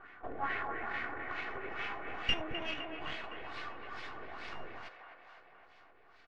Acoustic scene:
subway station